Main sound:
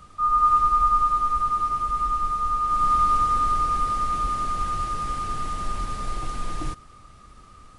bell